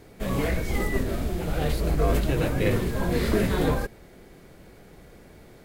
Waiting in a cue
The magnificent New Town Hall was built at the beginning of the 20th century. To take the diagonal lift up in the dome and enjoy the views of Hanover, you have to wait sometimes, in this case s.th. like 30 minutes, some of this waiting I recorded with the Soundman OKM II studio and their DR-2 recorder.
Don’t miss the large city models on display in the main hall showing how Hanover has changed through time.
rathaus, atmosphere